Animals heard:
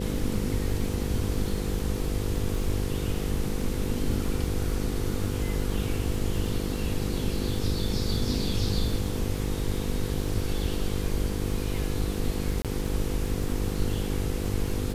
Ovenbird, Red-eyed Vireo, Scarlet Tanager, Wood Thrush